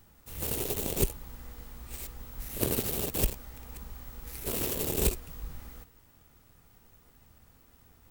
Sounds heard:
domestic sounds and home sounds